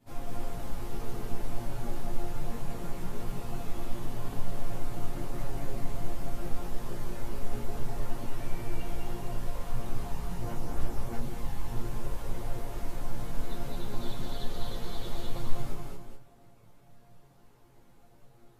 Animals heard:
Hermit Thrush, Ovenbird